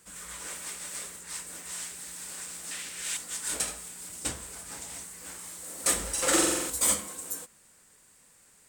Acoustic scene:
kitchen